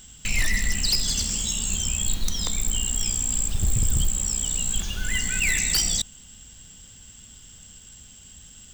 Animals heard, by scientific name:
Pteronemobius heydenii